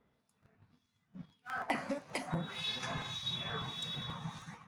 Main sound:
cough